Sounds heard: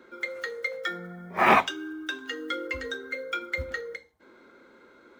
phone ringing